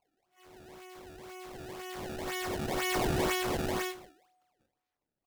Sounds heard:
bowed string instrument, musical instrument, music